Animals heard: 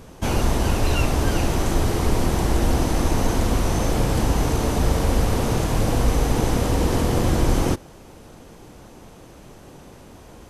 Brown Jay